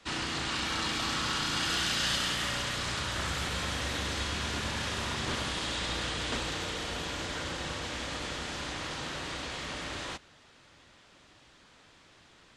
southcarolina florencethlcenter
Stopping for gas in Florence South Carolina recorded with DS-40 and edited in Wavosaur.
road-trip, field-recording